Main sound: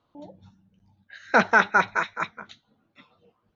laughter